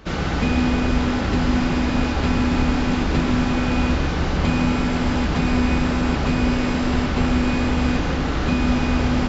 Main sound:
slide rail